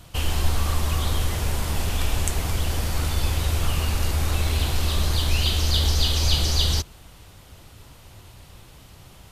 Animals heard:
Common Raven, Great Crested Flycatcher, Ovenbird, Red-eyed Vireo